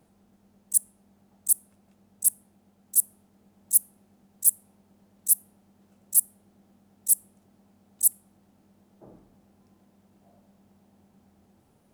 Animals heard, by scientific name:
Eupholidoptera megastyla